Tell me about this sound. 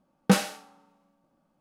I took my snare drum into the wonderfully echoey parking garage of my building to record the reverb. Included are samples recorded from varying distances and positions. Also included are dry versions, recorded in a living room and a super-dry elevator. When used in a production, try mixing in the heavily reverbed snares against the dry ones to fit your taste. Also the reverb snares work well mixed under even unrelated percussions to add a neat ambiance. The same goes for my "Stairwell Foot Stomps" sample set. Assisted by Matt McGowin.
garage, reverb